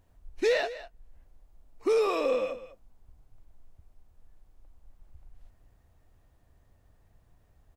Kung Fu Scream
A friend mimics a Kung Fu fighter
Sony PCM D100
2018
Arts, Fu, Kung, Man, Martial